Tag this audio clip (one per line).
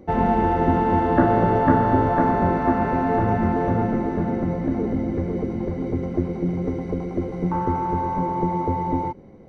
newage
electronic
electro
analog
sound-effect
phat
track
elektro
game
soundtrack
fx
noise
processed
filter
soundesign
synth
music